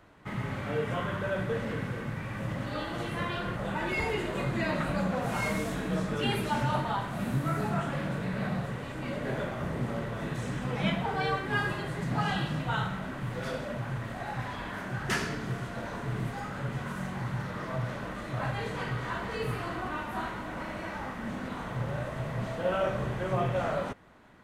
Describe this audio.
13092014 mostki las vegas restaurant 002
Fieldrecording made during field pilot reseach (Moving modernization
project conducted in the Department of Ethnology and Cultural
Anthropology at Adam Mickiewicz University in Poznan by Agata Stanisz and Waldemar Kuligowski). Soundscape of the Las Vegas restaurant in Mostki village. Recordist: Robert Rydzewski. Editor: Agata Stanisz